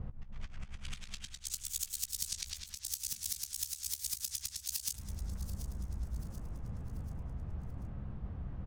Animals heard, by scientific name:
Chorthippus binotatus